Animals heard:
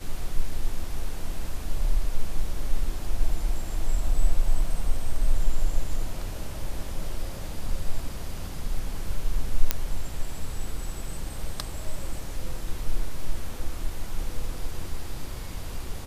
Dark-eyed Junco, Golden-crowned Kinglet